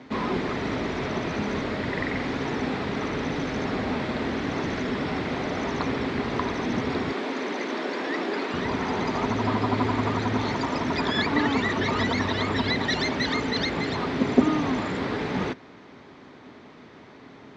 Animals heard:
Blacksmith Lapwing